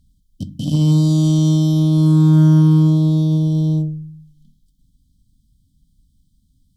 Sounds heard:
bowed string instrument, musical instrument, music